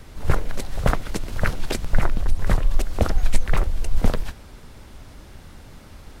seamlessly loopable recording of footsteps on pavement